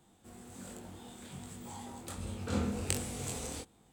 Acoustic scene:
elevator